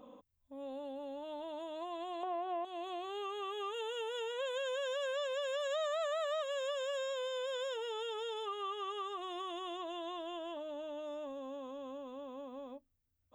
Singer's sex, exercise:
female, scales